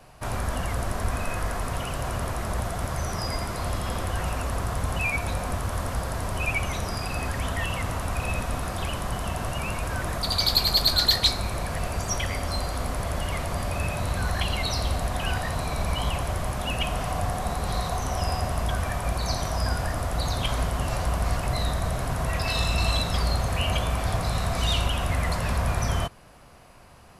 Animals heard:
American Robin, Gray Catbird, Red-winged Blackbird